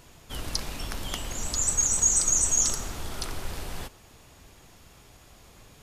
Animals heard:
Black-and-white Warbler, Rose-breasted Grosbeak